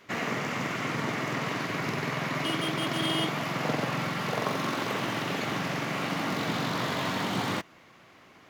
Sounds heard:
traffic noise and roadway noise, motor vehicle (road), vehicle